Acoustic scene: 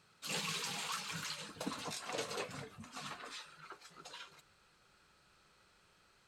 kitchen